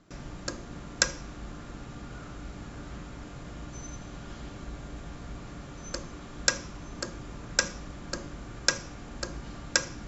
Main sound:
valve